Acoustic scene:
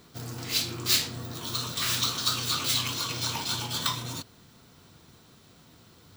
restroom